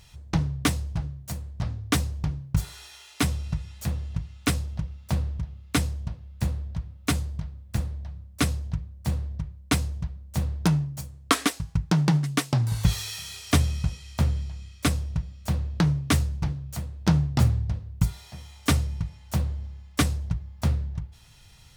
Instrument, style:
drum kit, rock